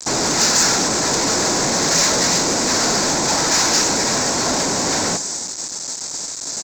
Barn Wind 001
This is a recording in a run-down old barn during a heavy windstorm. Lots of rattling shingles, doors, etc.
Recorded with: Sound Devices 702T, Sanken CS-1e
barn, country, door, gate, gust, rattle, shake, storm, wind, wood